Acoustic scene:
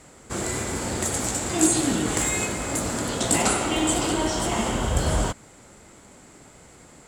subway station